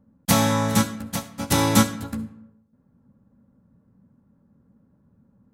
Rhythmguitar Amaj P101
Pure rhythmguitar acid-loop at 120 BPM
120-bpm, acid, guitar, loop